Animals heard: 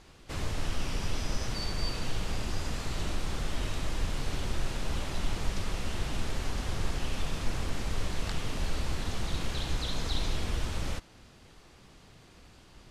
Black-throated Green Warbler, Ovenbird, Red-eyed Vireo